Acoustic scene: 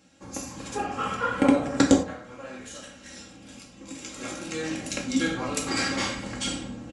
restaurant